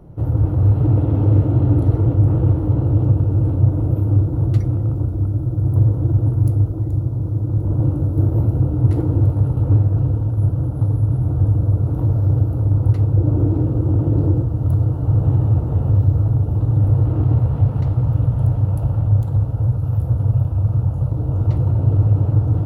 Opening up Woodburn door, flame whoosh building